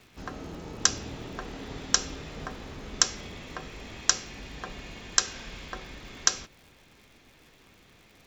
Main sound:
valve